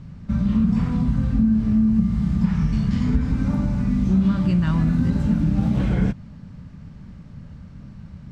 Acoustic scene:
restaurant